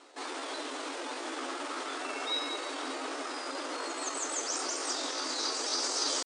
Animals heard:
Black-capped Chickadee, Chestnut-sided Warbler, Ovenbird, Wood Thrush